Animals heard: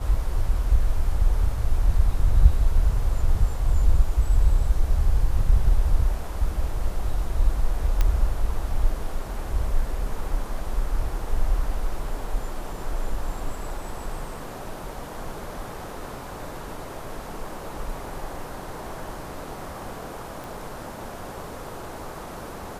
Golden-crowned Kinglet, Mountain Chickadee